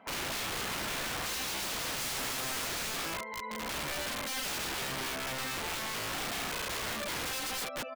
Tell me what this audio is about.
Mind Ambient 15
This is the Nord Lead 2, It's my new baby synth, other than the Micron this thing Spits out mad B.O.C. and Cex like strings and tones, these are some MIDI rythms made in FL 8 Beta.
idm, rythm, glitch, ambient, melody, background, nord, soundscape, backdrop, electro